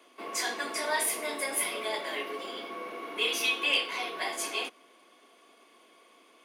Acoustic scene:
subway